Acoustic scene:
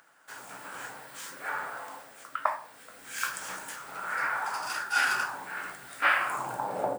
elevator